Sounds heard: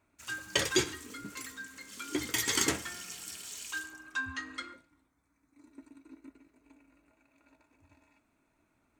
cutlery dishes, phone ringing, running water